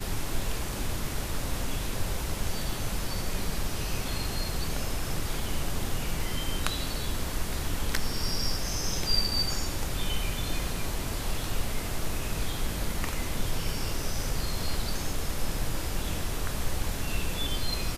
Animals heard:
American Robin, Black-throated Green Warbler, Hermit Thrush